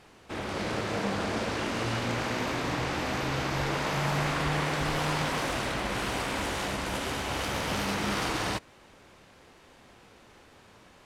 traffic medium morning activity dense noisy throaty mopeds Old Medina Casablanca, Morocco MS
activity, Casablanca, dense, Medina, medium, mopeds, morning, Morocco, noisy, Old, throaty, traffic